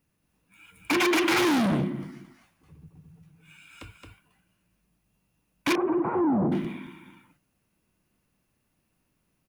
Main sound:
throat clearing